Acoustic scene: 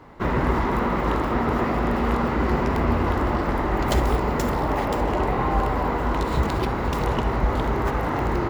residential area